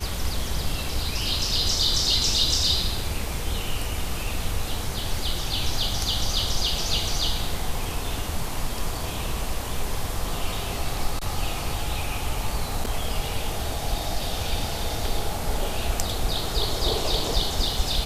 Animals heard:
American Robin, Eastern Wood pewee, Great Crested Flycatcher, Ovenbird, Red-eyed Vireo